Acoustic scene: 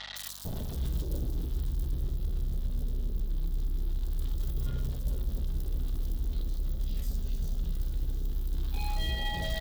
elevator